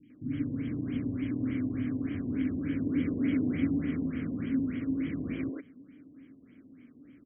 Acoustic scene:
street